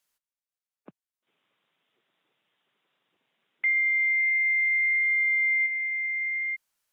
dial-up
I guess I put in the wrong number for my orthodontist?
Recorded like this, it was kinda ridiculous but very fun:
iPhone -> 1/8" to RCA cable -> used one of the RCA outputs -> RCA to 1/4" adapter -> Scarlett 2i2 -> ProTools
dial, dial-up, fax, machine, up